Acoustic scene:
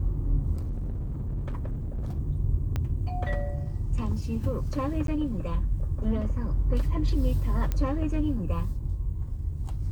car